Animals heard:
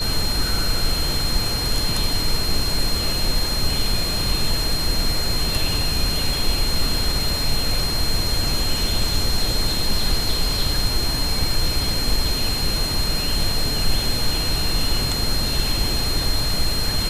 American Crow, Ovenbird, Scarlet Tanager